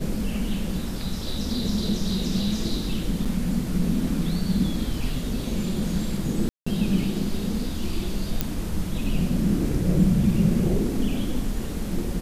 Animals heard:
Blackburnian Warbler, Eastern Wood pewee, Ovenbird, Red-eyed Vireo